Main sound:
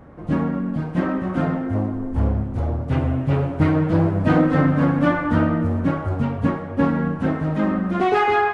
piano